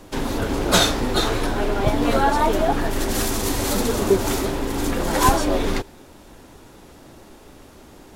On the way home, I made a few recordings. In this one you can hear normal train sounds: people getting on and off, talking to each other, putting their bags on the rails, shuffling in their seats etc. Mono.